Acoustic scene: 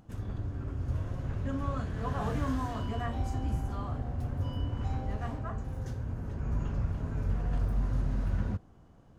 bus